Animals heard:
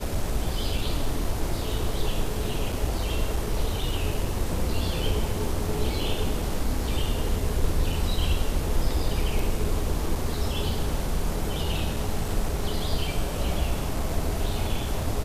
Red-eyed Vireo